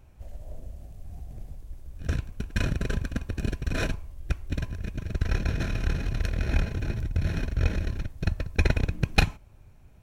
Scraping a mirror. Also sounds kind of like a balloon being rubbed.